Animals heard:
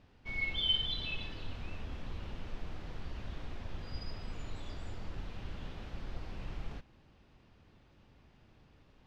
Hermit Thrush, Ovenbird, Red-eyed Vireo